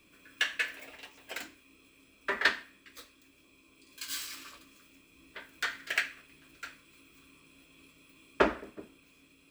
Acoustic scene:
kitchen